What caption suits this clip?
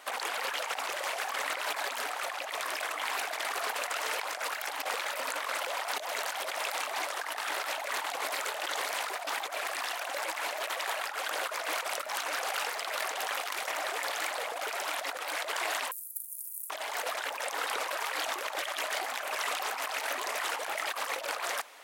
Small River 1 - Slow - Close
Collection of 3 places of a smaller river, sorted from slow/quiet to fast/loud.
each spot has 3 perspectives: close, semi close, and distant.
recorded with the M/S capsule of a Zoom H6, so it is mono compatible.
water-flowing, stream, water, perspectives